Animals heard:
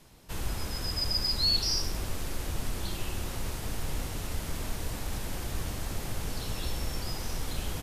Black-throated Green Warbler, Red-eyed Vireo